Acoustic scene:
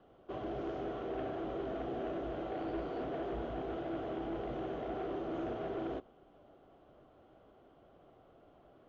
elevator